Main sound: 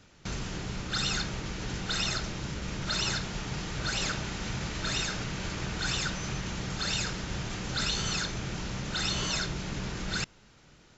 slide rail